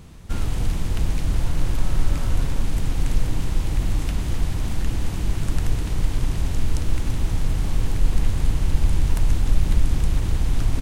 Thunder and rain 09-11 2011
This recording is from day with heavy thunder. I didn't get it all, cause a few minutes earlier it was so close, that it actually killed my computer, while lightning traveled through my internet connection. No more wired network for me!
Recorded with a Sony HI-MD walkman MZ-NH1 minidisc recorder and two Shure WL183 mics.